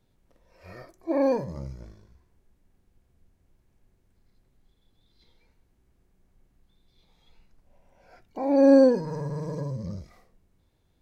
A recording of my Alaskan Malamute, Igor, while he is waiting for his dinner. Malamutes are known for their evocative vocal ability. Recorded with a Zoom H2 in my kitchen.
malamute, growl, husky, howl, bark, sled-dog, wolf, dog, moan